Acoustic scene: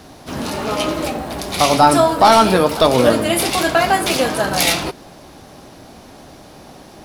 cafe